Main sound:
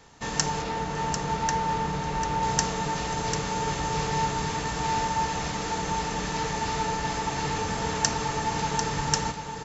valve